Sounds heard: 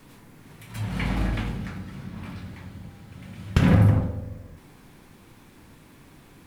sliding door, door, domestic sounds and home sounds